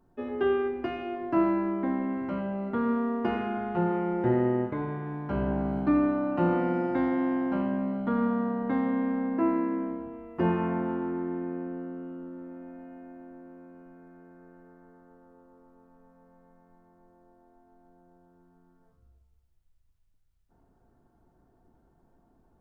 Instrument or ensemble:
solo piano